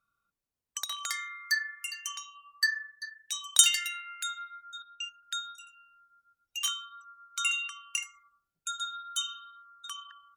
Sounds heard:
wind chime, chime, bell